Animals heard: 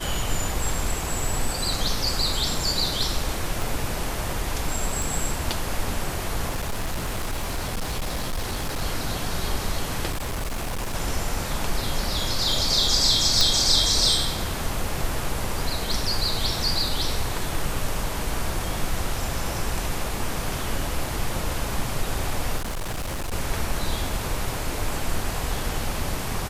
Blue Jay, Blue-headed Vireo, Common Yellowthroat, Golden-crowned Kinglet, Ovenbird